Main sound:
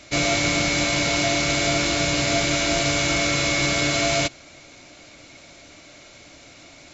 pump